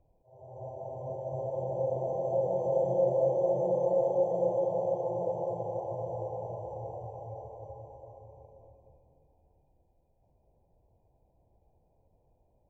The queer spacecraft soars through deep space, its engines rumbling. If this describes your sound needs you've found the perfect sound! Could also pass as a ambient effect. Made by paulstreching my voice in Audacity. I always appreciate seeing what you make with my stuff, so be sure do drop me a link! Make sure to comment or rate if you found this sound helpful!